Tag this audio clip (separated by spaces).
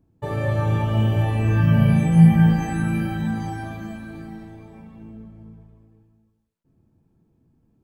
ambient artificial evolving pad soundscape space